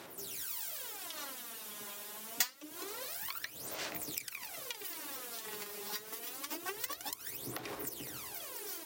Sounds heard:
light switch